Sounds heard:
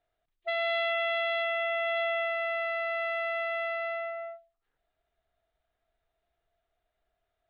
wind instrument and woodwind instrument, musical instrument, music